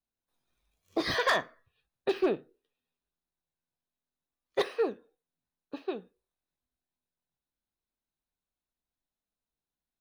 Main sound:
sneeze